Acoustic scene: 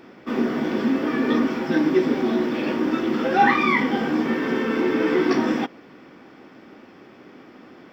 park